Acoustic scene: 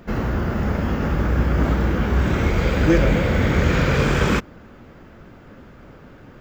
residential area